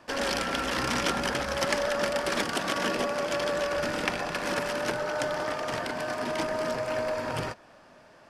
An old electric roller shutter opening. This is a small PVC shutter that is installed at a French window door at my house. The shutter has about 2.1m high by 1.2m wide (the size of the window). Notice that the motor is really making an effort to pull the shutter.
electric, open, window, roller, shutter, old